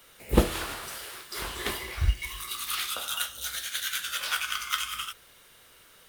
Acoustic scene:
restroom